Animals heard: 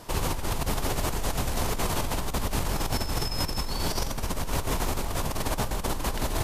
Black-throated Green Warbler